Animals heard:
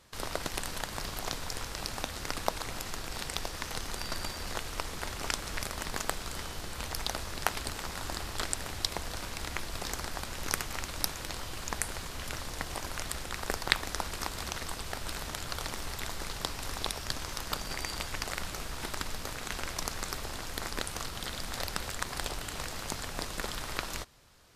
Black-throated Green Warbler